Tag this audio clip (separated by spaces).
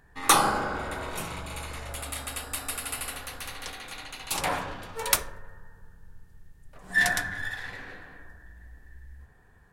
abstract creak creaking creaky creepy door hinges menacing metal old springs squeaky wood